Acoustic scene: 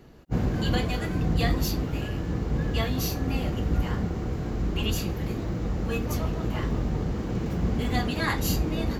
subway